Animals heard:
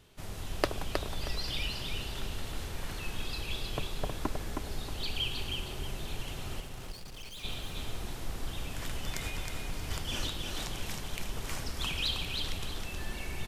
Red-eyed Vireo, Wood Thrush